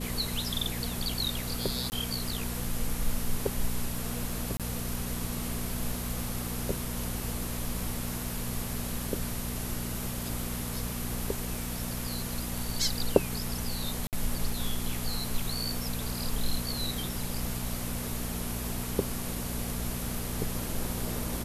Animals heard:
Eurasian Skylark, Hawaii Amakihi